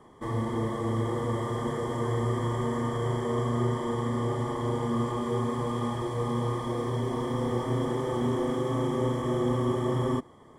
Strange Chant
My voice + paulstretch.
Recorded with Zoom H2. Edited with Audacity.
ambience, chant, cult, echo, male, mantra, om, vocal, voice, weird